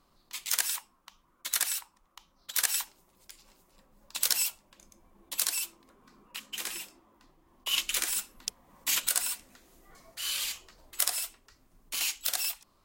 Camera Flashing
The clicking and flashing sound of a camera. Recorded with a Sony IC recorder.
Camera, Camera-sound, Click, Flash